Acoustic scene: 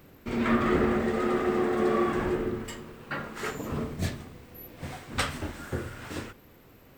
elevator